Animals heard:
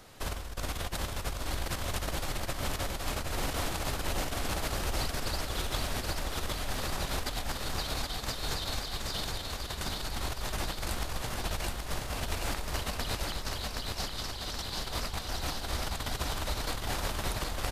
Black-throated Blue Warbler, Mourning Warbler, Ovenbird